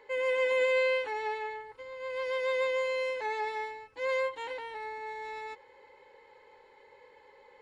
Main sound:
violin